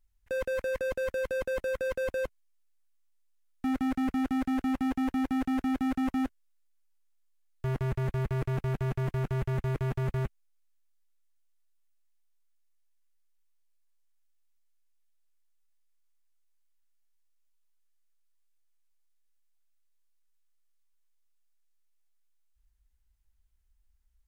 Target Lock 90 bpm Beep
A target lock beep (in my mind similar to the beeps heard in the Death Star strategy session in Star Wars) playing at 90 BPM.
Weapon, Sci-Fi, HUD, Action, Laser, Lock, Target